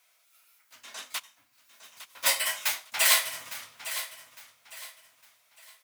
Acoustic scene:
kitchen